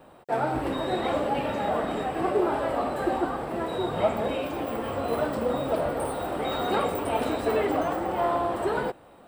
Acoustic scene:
subway station